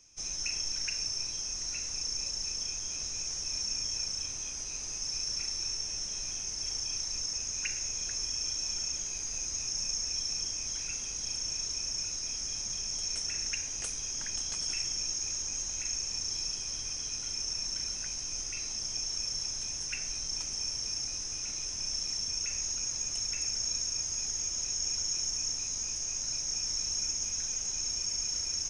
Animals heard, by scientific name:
Leptodactylus podicipinus